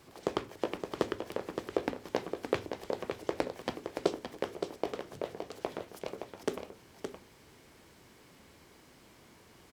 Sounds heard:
run